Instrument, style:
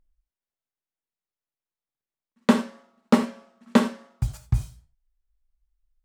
drum kit, funk